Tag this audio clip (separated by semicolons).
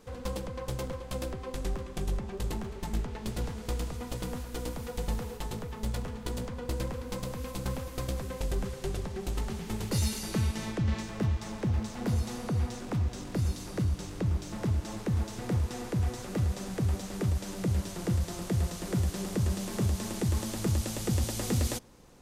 beat-matching; club-rave; dance-techno